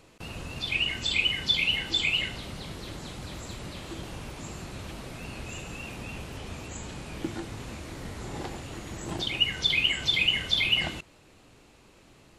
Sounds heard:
chirp and tweet, bird vocalization and bird call and bird song, bird, wild animals, animal